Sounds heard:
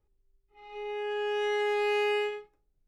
bowed string instrument, musical instrument, music